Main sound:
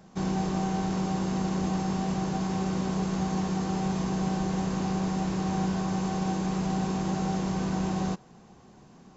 pump